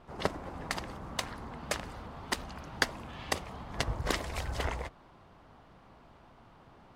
Footsteps, Puddles, D
Raw audio of footsteps splashing in small puddles and some mud. This is a combination of several raw recordings edited together. Apologies for the periodic wind interference.
An example of how you might credit is by putting this in the description/credits:
water, puddles, splosh, footstep, footsteps, puddle, step, foot, splash, splish, steps